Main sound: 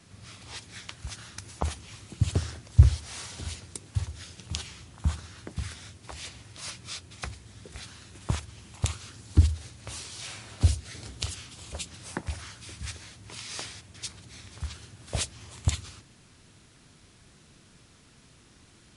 footsteps